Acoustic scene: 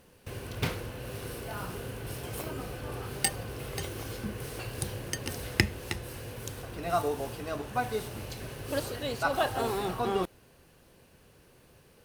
restaurant